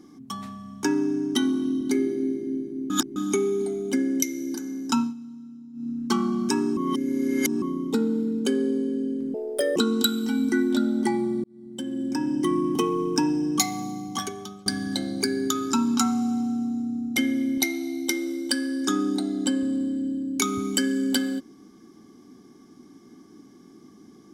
kalimba pensive
Kalimba original from Rocktopus (79881) - lovely simple pensive feel. I took the original and intercut it to make a more continual feel.
pensive, kalimba